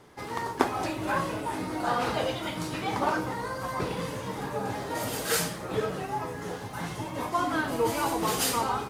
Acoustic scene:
restaurant